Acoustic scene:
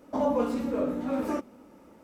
cafe